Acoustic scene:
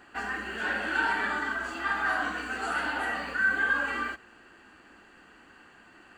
crowded indoor